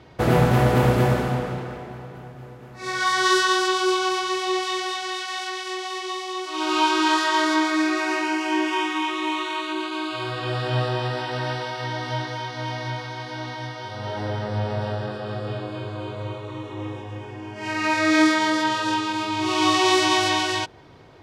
as orelhas do donkey kelly
sounds, space, wave, future, radio, SUN, star